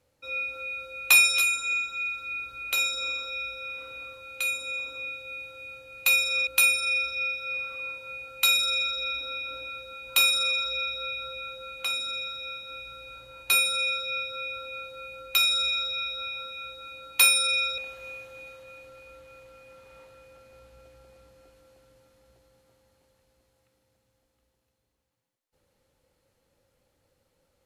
old clock bell
Antique clock bell. Recorded with edirol R-09 and external OKM stereo mic.